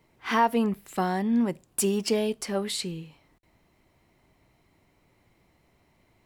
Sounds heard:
female speech and woman speaking, speech, human voice